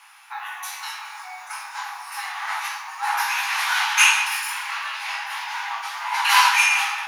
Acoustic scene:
cafe